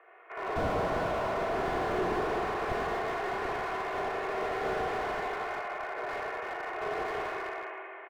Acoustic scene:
elevator